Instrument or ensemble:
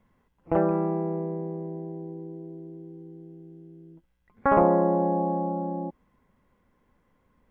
electric guitar